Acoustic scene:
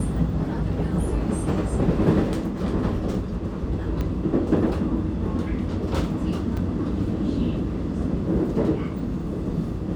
subway